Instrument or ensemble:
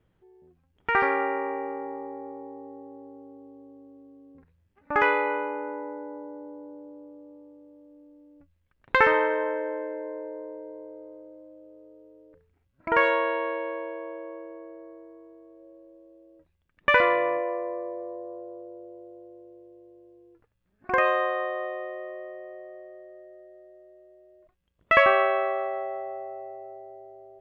electric guitar